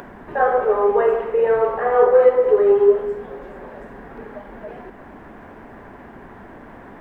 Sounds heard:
speech, human voice